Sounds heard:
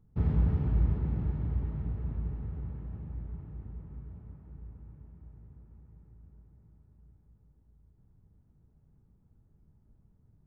explosion